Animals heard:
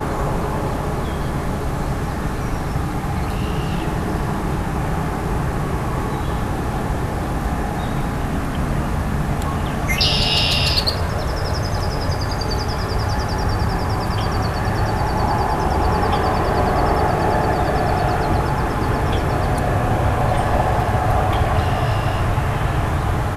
Red-winged Blackbird